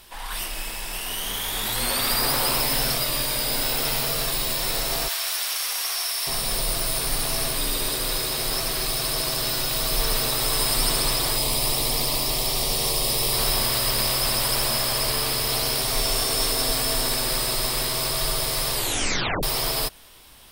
Quadrocopter recorded in a TV studio. Sennheiser MKH416 into Zoom H6.